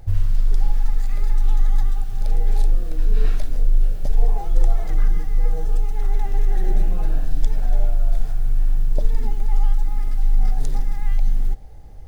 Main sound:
mosquito